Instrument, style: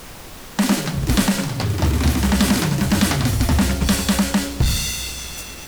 drum kit, soul